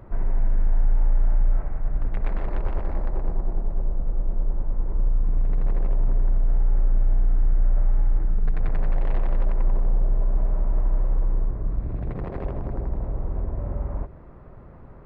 A Dark lil loop i made for my friends, so They don't have to feel alone at night ;p
ambient, Dark, loop, creepy